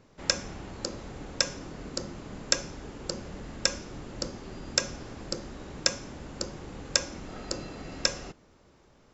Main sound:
valve